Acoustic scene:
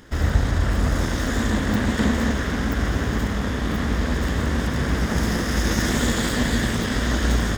street